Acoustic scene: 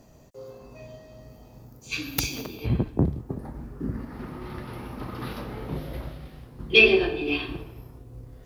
elevator